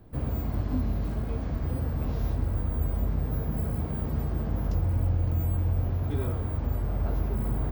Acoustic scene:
bus